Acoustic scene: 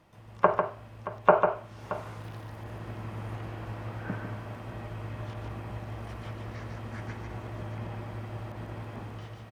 kitchen